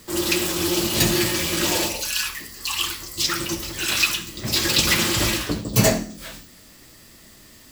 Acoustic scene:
kitchen